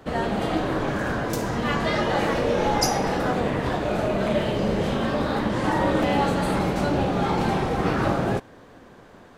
HK MTREnv
HongKong MTR platform
hongkong, subway